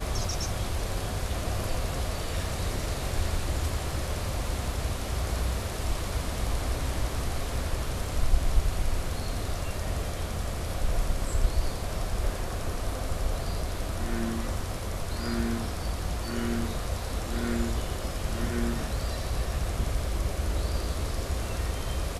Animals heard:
Eastern Phoebe, Wood Thrush, unidentified bird